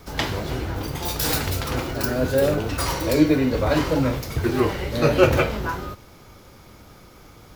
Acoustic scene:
restaurant